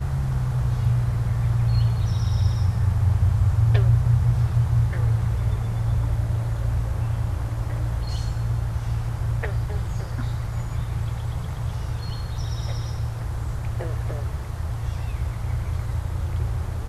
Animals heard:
Eastern Towhee, Gray Catbird, Song Sparrow